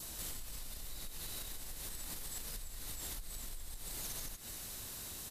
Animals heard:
Golden-crowned Kinglet, Mountain Chickadee